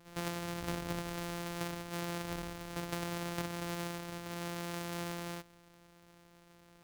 WOOD DOOR 3
slam, door, shut